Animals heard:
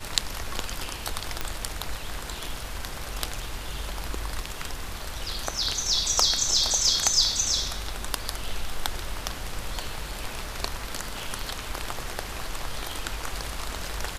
Ovenbird, Red-eyed Vireo